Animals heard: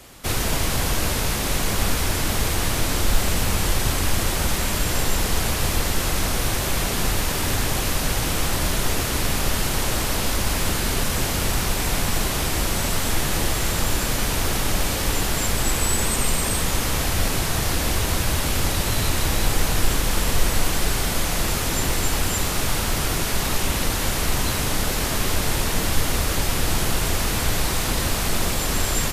Golden-crowned Kinglet, Mountain Chickadee